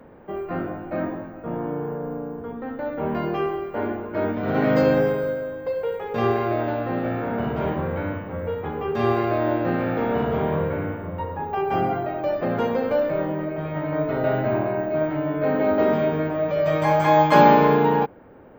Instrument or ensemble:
solo piano